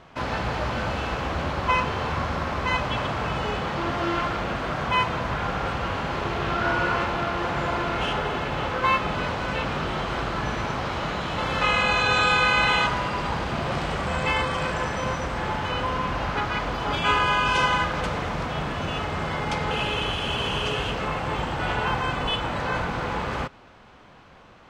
skyline Middle East distant traffic horn honks and city haze11 closer busy dense annoyed horns and siren woops start Gaza 2016
city, distant, East, haze, honks, horn, Middle, skyline, traffic